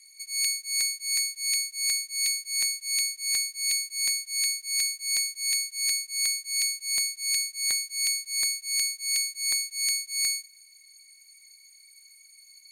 high piched alarm
Very annoying high pitched alarm.
This is a one of the results of my attempt to complete a school assignment.
We were supposed to create an alarm clock or a ring tone with AudioGen synthesizer.
I went with as much annoying sound as I managed to produce.
alarm, annoying, high-pitch, siren, synthesize